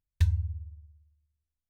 This pack samples a Middle-Eastern hand drum called an Udu. To achieve a stereo effect, two drums of different pitches were assigned to the left and right channels. Recorded articulations include a low open tone, a high open tone, a strike on the drum's shell, and a pitch bend. You can also find seperately a basic rhythm loop if you browse my other uploaded files. Feedback is welcome and appreciated. Enjoy!
acoustic, drum, hand, middle-east, percussion